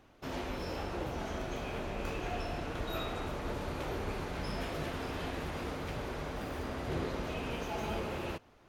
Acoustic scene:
subway station